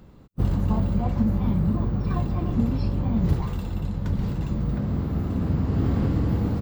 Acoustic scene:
bus